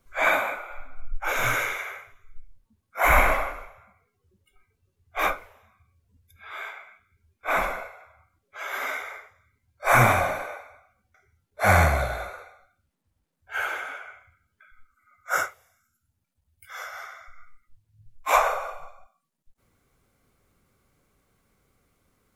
A series of breathing sounds from the mouth. Gasping, sharp inhales, sighing.
gasp, sigh, inhale, sighing, breath, breathing